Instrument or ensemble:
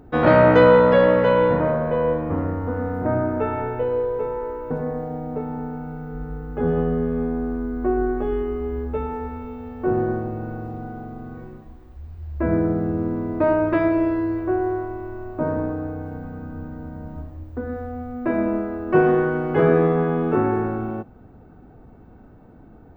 solo piano